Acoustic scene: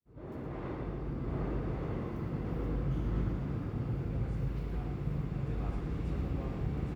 subway